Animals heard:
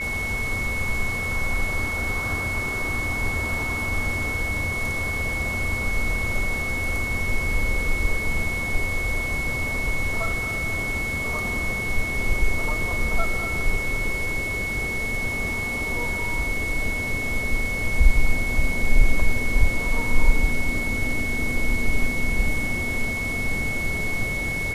Canada Goose